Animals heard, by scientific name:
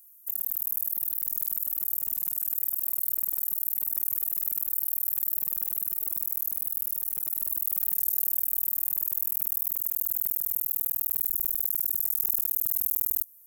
Polysarcus denticauda